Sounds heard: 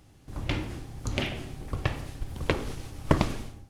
walk and footsteps